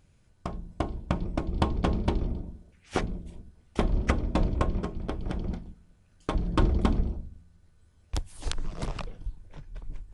Folley! Some animals Scratch Glass